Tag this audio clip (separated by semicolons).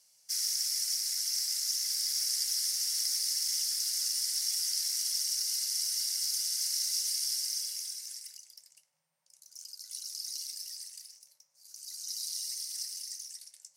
clack; rustle; cactus; percussion; click; instrument; rain; rain-maker